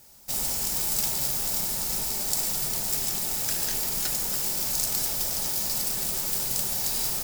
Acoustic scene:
restaurant